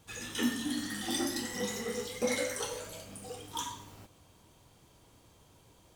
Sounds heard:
fill (with liquid), liquid